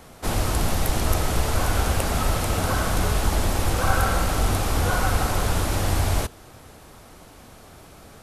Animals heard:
Canada Goose